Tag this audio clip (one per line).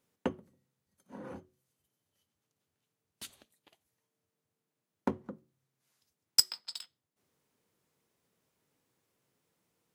bottle
jar
cap